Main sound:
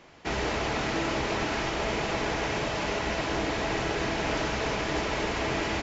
fan